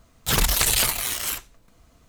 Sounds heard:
tearing